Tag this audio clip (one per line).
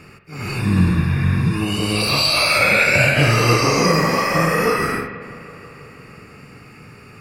monster
horror
dead-season
voice
zombie
solo
undead
groan